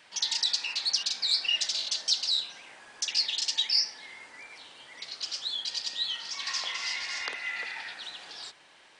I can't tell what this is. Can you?
Morning Sound shot from Tunisia.
morning, birds, rooster, dawn